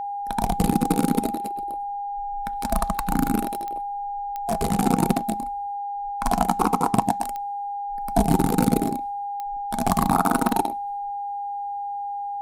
Playing with the comb